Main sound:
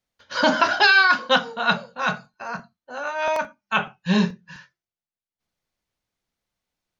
laughter